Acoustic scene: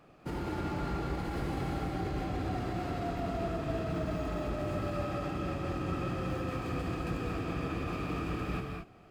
subway